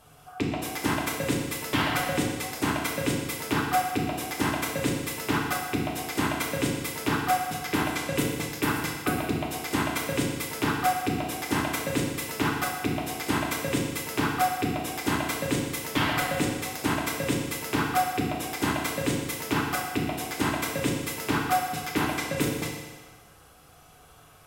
Pcyc bottlecap pop drums
A bouncy drum groove with melodic elements and quirky off-beat transition that reminds me of pop-bottle caps.
blip, bottlecap, bounce, conga, drums, glitch, off-beat, pop, techno, tone